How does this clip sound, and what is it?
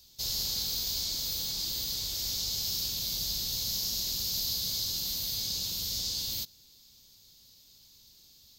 AkasakaHieJinjaCicadas 4mics
The sound of summer in Japan. Surrounded by cicadas everywhere in the quiet grounds of Sanno Hie Jinja in Akasaka, Tokyo I recorded this with 4 mics. Mixed it down and ran it through a compressor/limiter.